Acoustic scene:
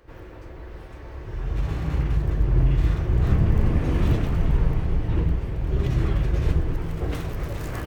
bus